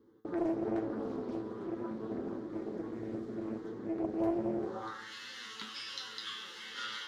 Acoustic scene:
restaurant